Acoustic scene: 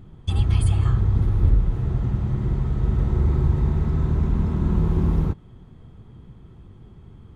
car